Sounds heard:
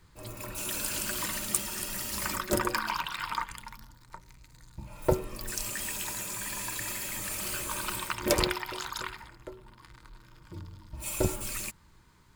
sink (filling or washing), water tap and faucet, domestic sounds and home sounds